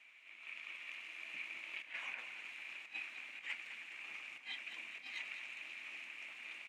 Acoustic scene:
kitchen